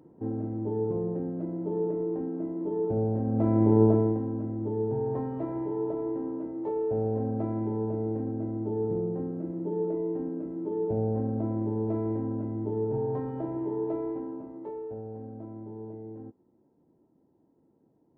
Piano loops 026 octave down long loop 120 bpm
samples, simple, simplesamples, free, reverb, 120bpm, music, loop, 120, Piano, bpm